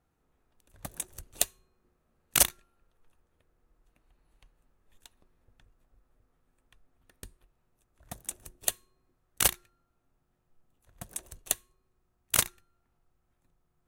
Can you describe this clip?
pentax k1000 loading film and shutter click at various speeds
pentax k1000 load film and shutter clicks. the first one with 1 second of exposure. the second one with 1/8s. the third and fourth - 1/125s. the last 2 clicks with 1/1000s.
camera, k-1000, loading-film, pentax, photo, photography, release, shutter, slr